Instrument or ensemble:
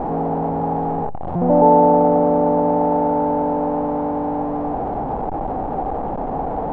electric guitar